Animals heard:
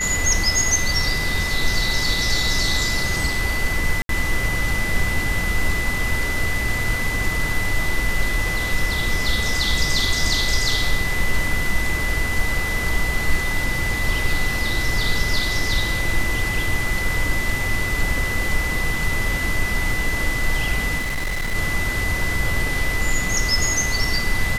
Brown Creeper, Ovenbird